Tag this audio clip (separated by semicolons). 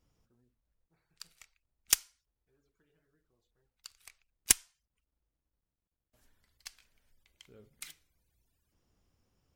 gun; springfield; 45; handgun; pistol; cock; slide; magazine; 1911